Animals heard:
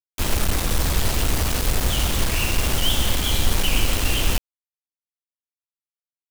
Red-eyed Vireo, Scarlet Tanager